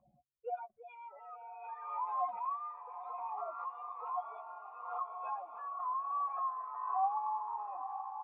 Cry for help- Collective
Group of people screaming for help.